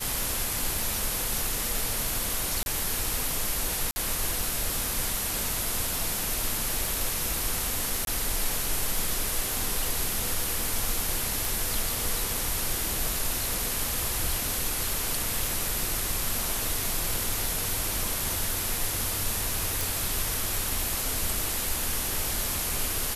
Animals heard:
Eurasian Skylark